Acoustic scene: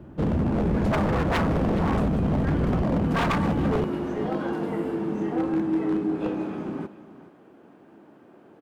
subway